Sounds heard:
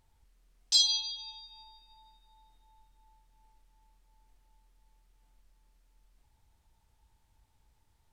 bell